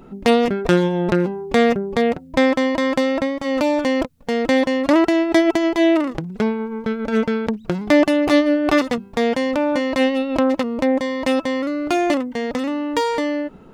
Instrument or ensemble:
acoustic guitar